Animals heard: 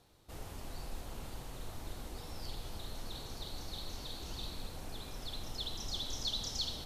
Eastern Wood pewee, Ovenbird